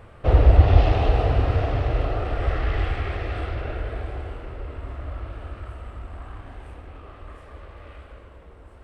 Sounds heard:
aircraft, vehicle